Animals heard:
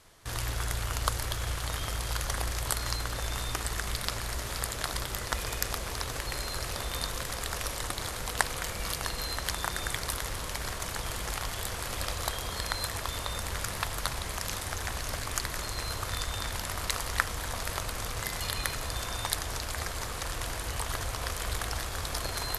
Black-capped Chickadee, Wood Thrush